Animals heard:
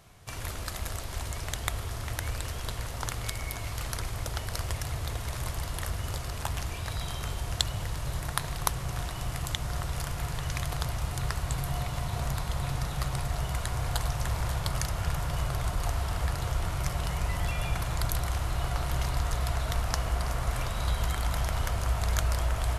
Blue Jay, Northern Cardinal, Wood Thrush